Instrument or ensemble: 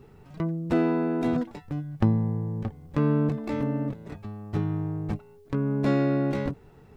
acoustic guitar